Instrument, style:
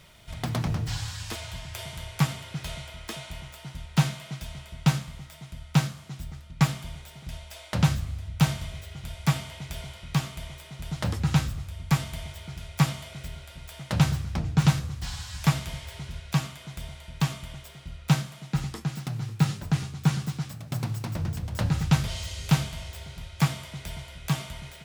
drum kit, rock